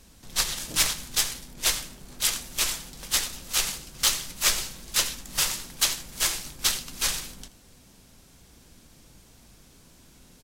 Steps on grass.